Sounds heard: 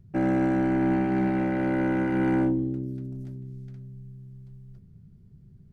bowed string instrument, musical instrument, music